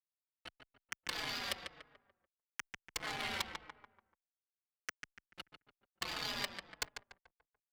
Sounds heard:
camera, mechanisms